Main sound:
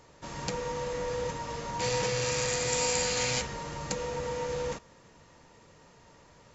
slide rail